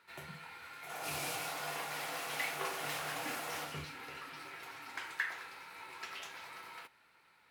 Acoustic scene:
restroom